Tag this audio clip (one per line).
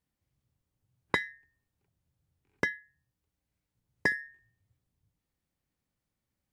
concrete-block
effect
hit
stone
strike